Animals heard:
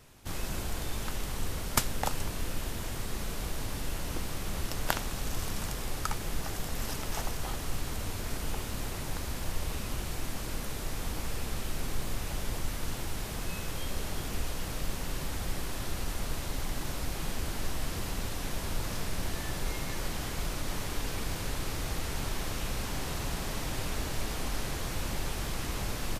Hermit Thrush